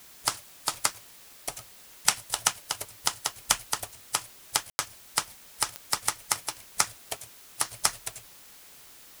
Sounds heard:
typewriter, typing, domestic sounds and home sounds